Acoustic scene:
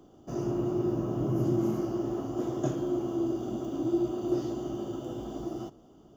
bus